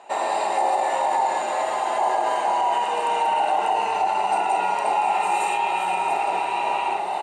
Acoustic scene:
subway